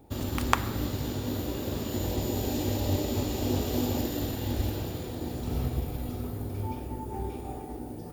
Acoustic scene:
elevator